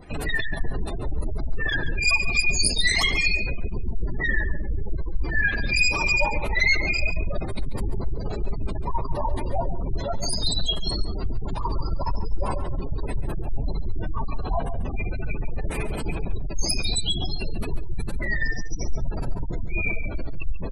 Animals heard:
Orange-billed Nightingale-Thrush, Tropical Kingbird, Yellow-backed Oriole